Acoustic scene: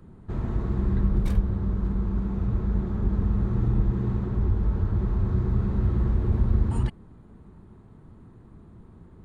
car